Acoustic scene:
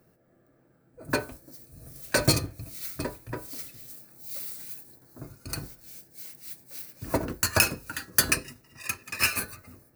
kitchen